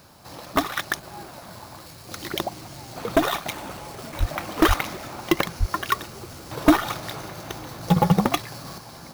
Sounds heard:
ocean, water